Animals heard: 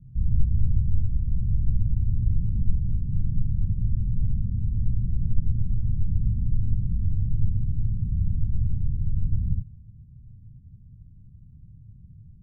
Brown Creeper, Ovenbird, Red Crossbill